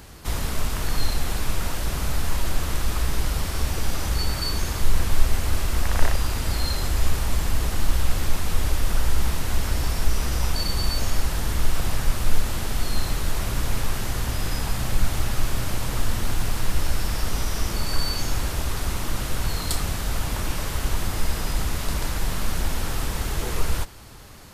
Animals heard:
Black-throated Green Warbler, Hermit Thrush